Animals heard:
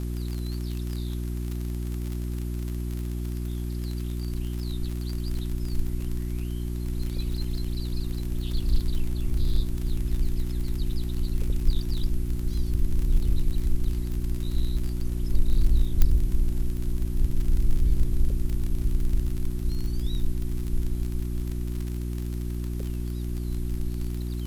Eurasian Skylark, Hawaii Amakihi